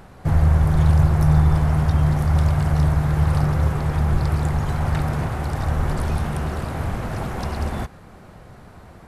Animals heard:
Black-capped Chickadee